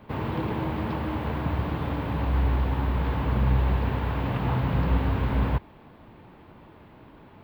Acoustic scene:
residential area